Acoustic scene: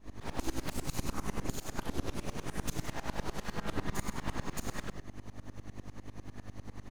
restaurant